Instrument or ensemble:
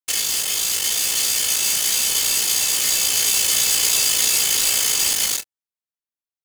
ratchet